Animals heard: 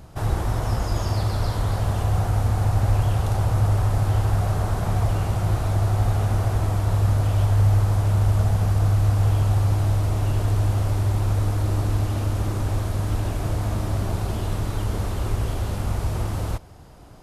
Yellow Warbler